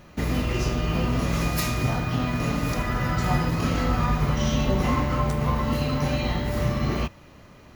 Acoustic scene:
cafe